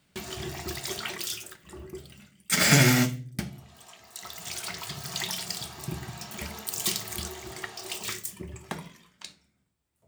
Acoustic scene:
restroom